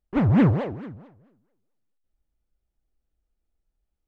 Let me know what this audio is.
A wobbly cartoon / video game effect